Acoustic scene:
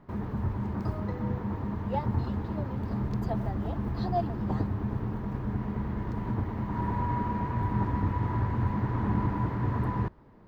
car